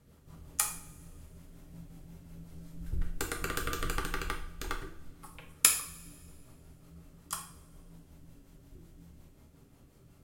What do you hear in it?
clicks lamp
clicks, lamp, switch